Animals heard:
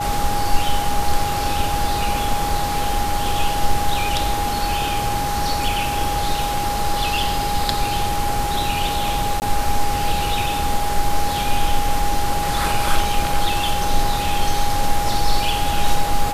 Pine Warbler, Red-eyed Vireo